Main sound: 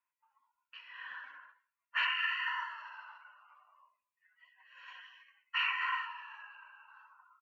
sigh